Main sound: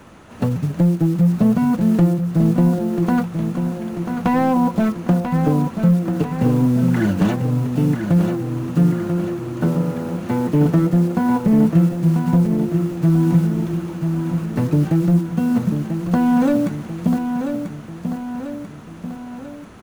guitar